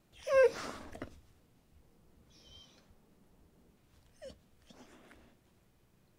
Dog Whimper 2
Medium-sized dog whimpering.
pet, sad, whimpering